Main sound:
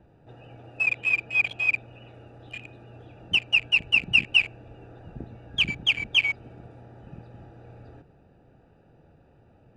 bird chirp